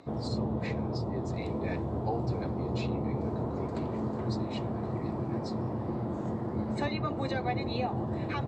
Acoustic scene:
car